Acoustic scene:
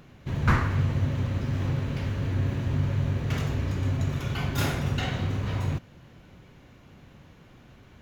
restaurant